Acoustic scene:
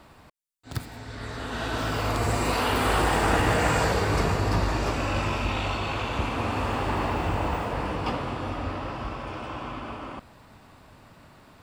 street